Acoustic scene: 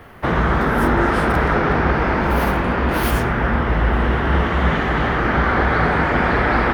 street